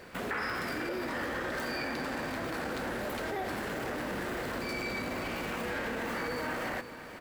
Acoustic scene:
subway station